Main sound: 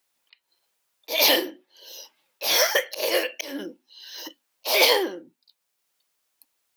throat clearing